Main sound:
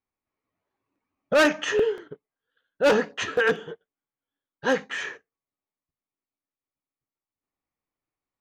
sneeze